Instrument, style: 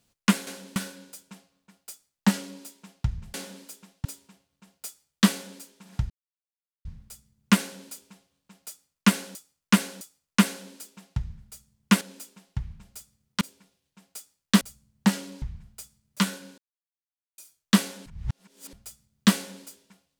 drum kit, country